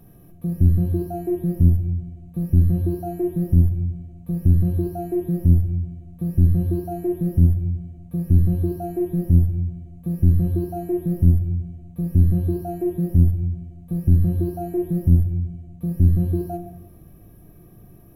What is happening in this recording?
Alarm sound 1
A futuristic alarm sound
Electronic, Whistles, Futuristic, Bells, Sci-Fi, Noise, Space, Alarms